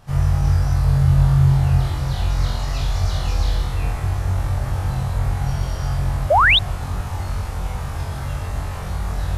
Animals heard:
Eastern Towhee, Northern Cardinal, Ovenbird